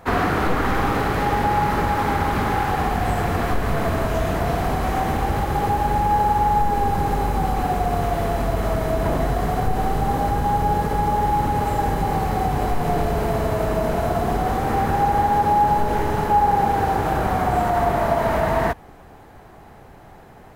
HLS273 Sirene Signal: Warnung
HLS273 Sirene von Hörmann. Aufgenommen in Köln-Niehl bei der Sirenenprobe vom 10.10.2015 im Raum Köln.
Signal: Warnung. Aufnahme über Kompressorfunktion verstärkt.
HLS273 mechanical Siren manuf. by Hörmann. Recorded in Cologne-Niehl at the big siren-testing in october 2015.
Signal: Warning. Recording was amplified using the compressor-function.
siren, civil, mechanical, raid, disaster, sirene, emergency, warning, signal, defense